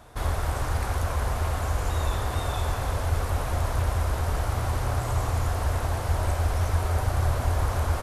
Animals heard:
Blue Jay